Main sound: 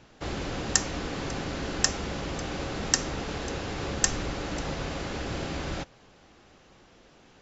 valve